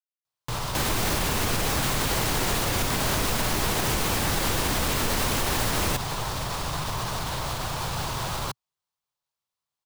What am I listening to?
Evil Machine Loop 00
A weird and low pitched mechanical loop sound to be used in horror games. Useful for evil machines running endlessly, tormenting the world og peace and goodness.
ambience, epic, fantasy, fear, frightening, frightful, game, gamedev, gamedeveloping, games, gaming, horror, indiedev, indiegamedev, loop, rpg, scary, sfx, terrifying, video-game, videogames